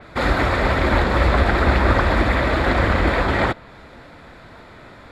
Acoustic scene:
park